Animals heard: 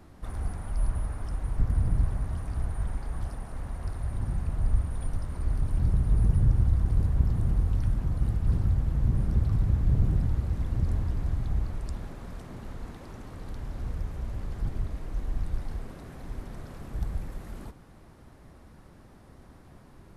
Tufted Titmouse